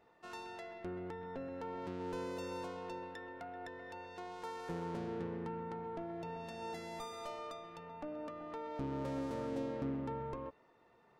Drowning in Thin (Drone and Delay Synth)
I programed a patch on the Arturia Jupiter 8 Demo and made a improvisation out of it.
Transportation, Drive, Recording, Public, Free, Film, Rattle, Travel, Cinematic, Ambient, Ride, Trains, Pass, Movie, Drone, Road, Passing, Atmosphere, Highway